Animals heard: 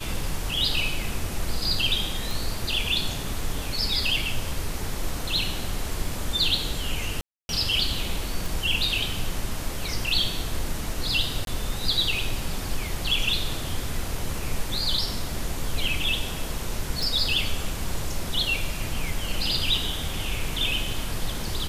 Eastern Wood pewee, Ovenbird, Red-eyed Vireo, Scarlet Tanager